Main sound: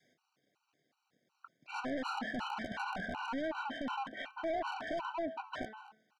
laughter